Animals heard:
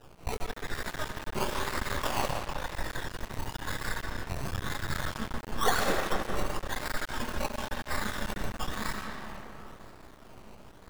Ovenbird, Red-eyed Vireo